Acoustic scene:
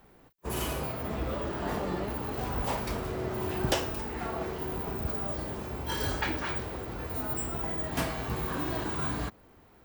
cafe